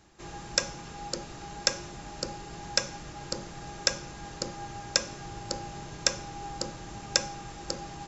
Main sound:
valve